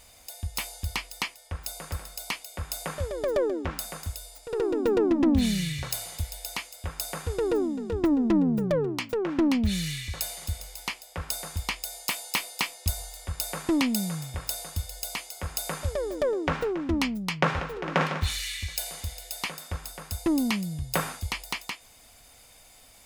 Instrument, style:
drum kit, latin